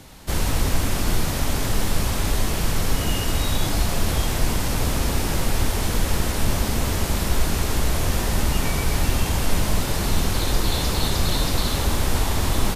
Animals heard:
Hermit Thrush, Ovenbird